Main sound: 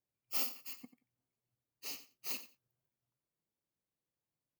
sniff